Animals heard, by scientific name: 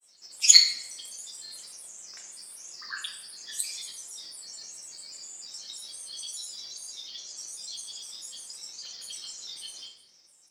Dendropsophus minutus, Dendropsophus nanus, Leptodactylus podicipinus